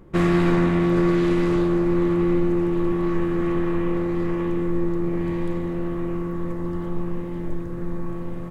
Moottorivene, kumivene, ohi / Rubber boat, motorboat, approaching, passing by, receding, small waves lapping, distant seagulls, Yamaha 20 h.p. outboard motor
Vene lähestyy kaukaa, ohiajo läheltä rantaa, etääntyy. Pienet aallot liplattavat, kaukaisia lokkeja. Yamaha, 20 hv perämoottori.
Paikka/Place: Suomi / Finland / Pori
Aika/Date: 30.07.1993
Boat, Boats, Dinghy, Field-recording, Finland, Finnish-Broadcasting-Company, Kumivene, Moottorivene, Motorboat, Outboard-engine, Rubber-boat, Soundfx, Suomi, Tehosteet, Vene, Veneet, Veneily, Vesiliikenne, Waterborne-traffic, Yle, Yleisradio